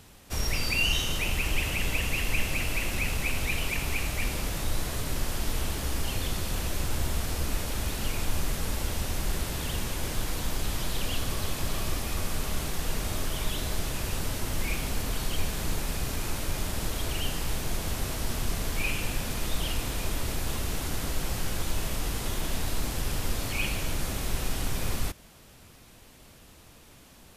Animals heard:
Black-throated Green Warbler, Great Crested Flycatcher, Red-eyed Vireo